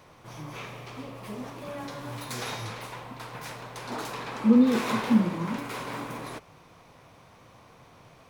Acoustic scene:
elevator